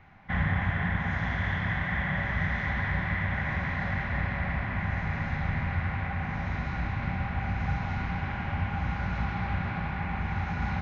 Dark Temple
Ambient, Atmosphere, Cave, Cinematic, Dark, Drone, Fantasy, Field-recording, Film, Horror, Movie, Scary, Secret, SFX, Soundscape, Temple, Travel